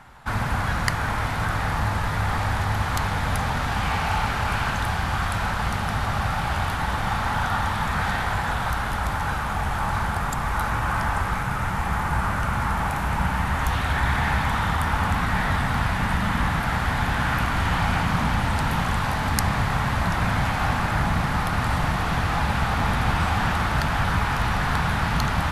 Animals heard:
American Crow